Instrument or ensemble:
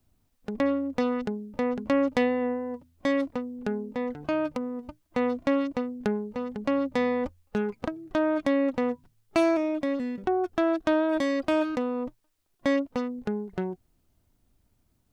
acoustic guitar